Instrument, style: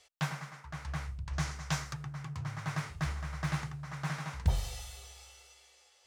drum kit, hiphop